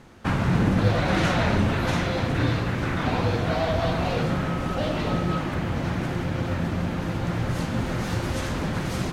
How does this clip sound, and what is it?
Downtown LA 07
One in a set of downtown los angeles recordings made with a Fostex FR2-LE and an AKG Perception 420.
street, angeles, downtown, urban, field-recording, traffic, ambient, field, ambience, city, people, recording, los